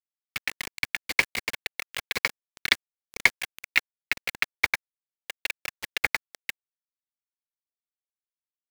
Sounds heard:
computer keyboard, typing, domestic sounds and home sounds